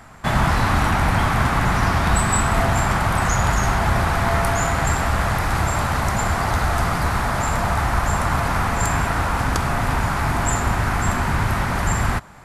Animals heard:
Black-capped Chickadee